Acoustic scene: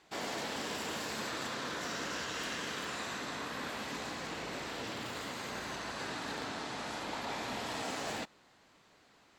street